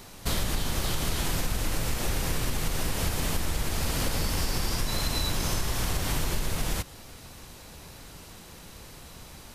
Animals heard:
Black-throated Green Warbler, Ovenbird